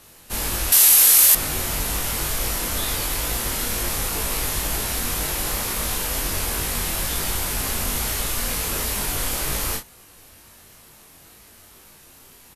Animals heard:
Hawaii Amakihi